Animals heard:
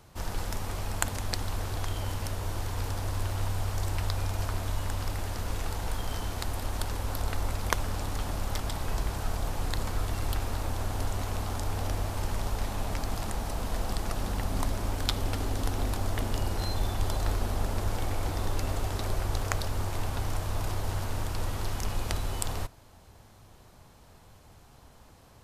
Hermit Thrush